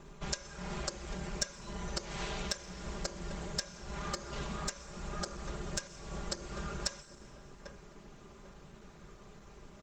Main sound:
valve